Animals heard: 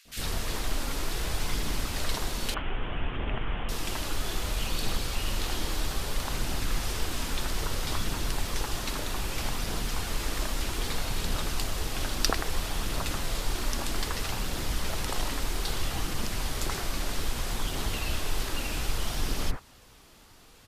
Scarlet Tanager